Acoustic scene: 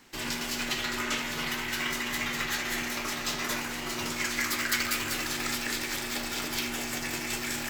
restroom